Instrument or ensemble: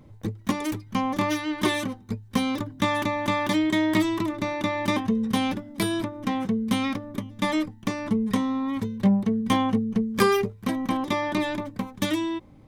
acoustic guitar